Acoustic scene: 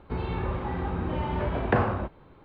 restaurant